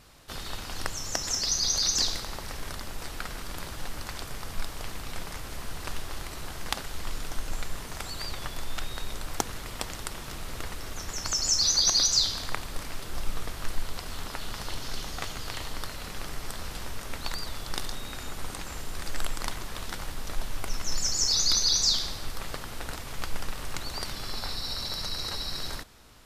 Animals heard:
Blackburnian Warbler, Chestnut-sided Warbler, Eastern Wood pewee, Ovenbird, Pine Warbler